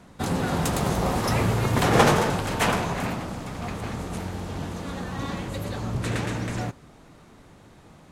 Yard Sale Ambience
Recorded at a yard sale. Location was right on the sidewalk so much of the sound is passing traffic, though there is plenty of conversation and occasional laughing all around.
Big truck with rough engine passes around 0:45.
Car engine passes with nice low end sound at 1:18.
Somebody likes his hamburger at 1:35.
Car with studs still on tires passes at 2:25.
Somebody opens a can of pop at 2:35.
Motorcycle passes at 3:42.
Somebody asks me how I am at 4:18.
people, ambient, street-noise, ambience, field-recording, ambiance, city, street, noise, traffic, soundscape, atmosphere